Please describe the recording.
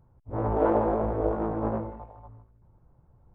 A short drone sound. Can be use for alarm or in space ship.
Made in Samplitude 17 with synths and a door's sound registered with mic Audio Technica ATM33a
alarm, drone, future, science-fiction, space-ship